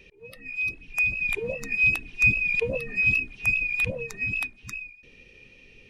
TONNA Julie 2015 2016 SpaceSounds-2
Theme : Not from the planet earth
Sound : Created with Audacity
Contents : two recorded sound that are modified
Pist 1 : recorded sound
An object striking metal regularly
Volume : 0dB
Copied the sound and put it just after in order to be longer (total : 5sec)
Effect : Noise reduction (noise reduction : 25db, sensitivity : 8, frequency smoothing : 0),
Pist 2 : recorded sound
Metal squeaking
Volume : +10dB
Copied the sound 4 times to have the same lenght as the first one, and merge them to be just 1 sound
Speed : x0,521 (to be the same lenght as the first sound = 5sec)
Copied the sound, inverse it, put it after the original one, and merge
Effect : Phaser (phases :12, dry/wet : 211, frequence LFO : 2,5, phase de départ LFO : 50, profondeur : 230, retour : 40%), Fade In, Fade Out
Typologie (Cf. Pierre Schaeffer) :
X’ (impulsion complexe) + V ( continu varié)
Morphologie (Cf. Pierre Schaeffer) :
1- Masse : Son seul complexe + son cannelé
2- Timbre harmonique : Acide